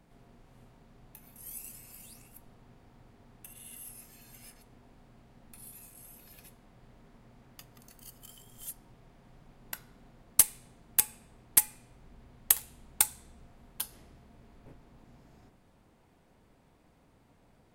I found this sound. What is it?
Knife Sharpening
Two kitchen knives sharpening then clinking against each other.
draw, scrape, Sword, Clinking, percussion, kitchen, Sharpening, knife, hit, metal, Sharp